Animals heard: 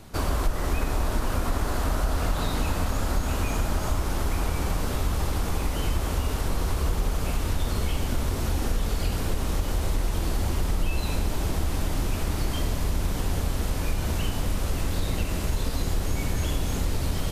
Black-and-white Warbler, Red-eyed Vireo